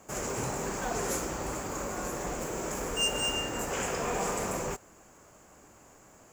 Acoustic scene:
subway station